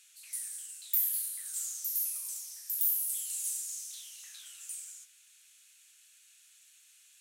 This sample is part of the "Space Drone 3" sample pack. 1minute of pure ambient space drone. Jungle atmosphere, but form outer space.